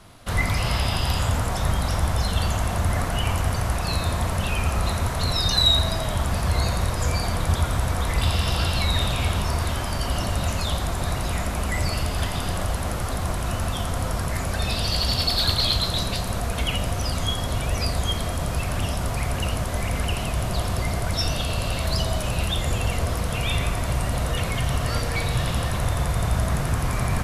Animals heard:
Gray Catbird, Red-winged Blackbird